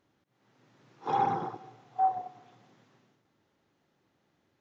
Sonido de apagar una mecha.